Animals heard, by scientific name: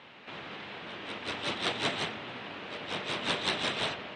Chorthippus dorsatus